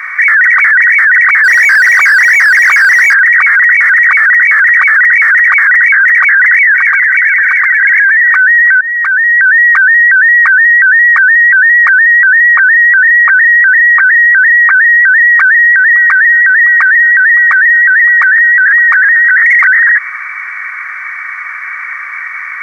SSTV - Slow-scan television image. Original photo created by me, used MultiScan on Mac OS X via Soundflower to Audacity to convert image to Martin HQ1 SSTV format.